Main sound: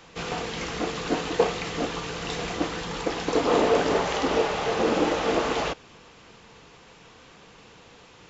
pump